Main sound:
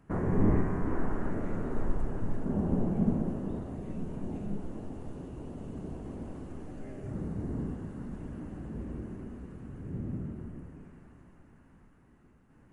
thunder